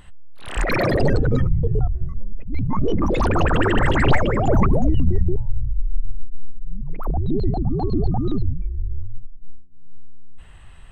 Crystal underwater
I like those deep clear sounds.
underwater, deep, crystal